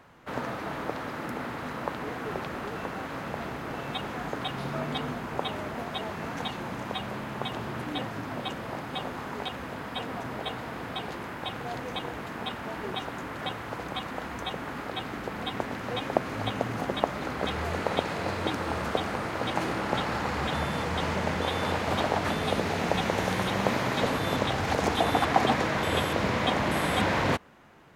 city ambient 01
city ambient, traffic in City Poznan Poland, recorder - zoom h4n
field-recording, soundscape, ambience, atmosphere, noise, ambient, city, traffic